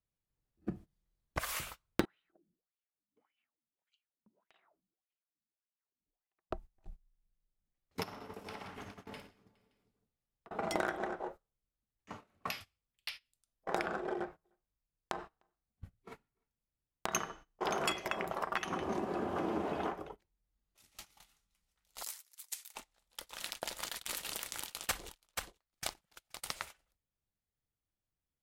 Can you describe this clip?
Organising my food cupboard. Placing jars and food packets on the kitchen counter